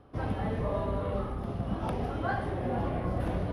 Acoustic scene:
cafe